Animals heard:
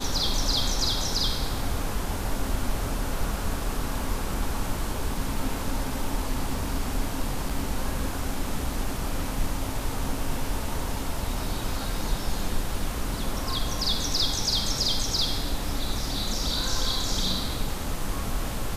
Ovenbird